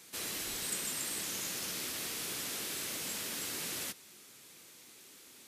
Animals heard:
Golden-crowned Kinglet, Mountain Chickadee